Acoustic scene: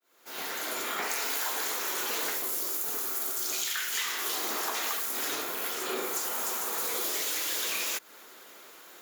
restroom